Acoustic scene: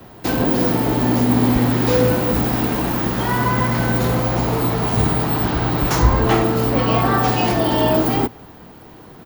cafe